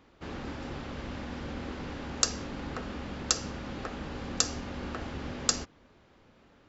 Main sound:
valve